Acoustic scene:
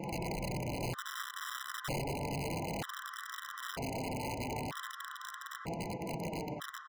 car